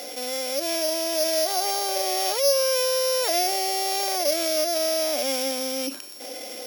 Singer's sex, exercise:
female, arpeggios